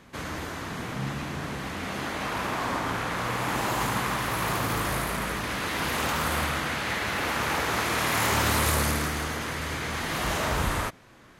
City Ambience
ambience, cars, city, field-recording, traffic, urban